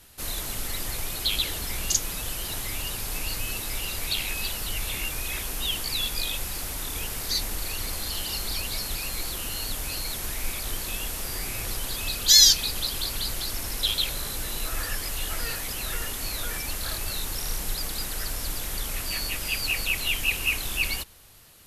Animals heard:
Erckel's Francolin, Eurasian Skylark, Hawaii Amakihi, Red-billed Leiothrix